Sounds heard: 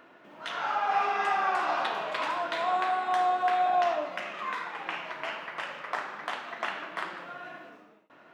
applause, cheering, clapping, human group actions, hands